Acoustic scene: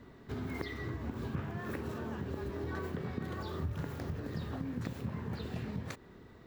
residential area